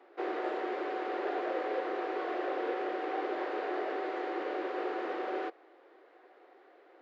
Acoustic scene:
subway station